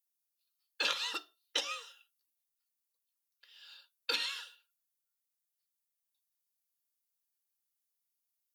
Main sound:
cough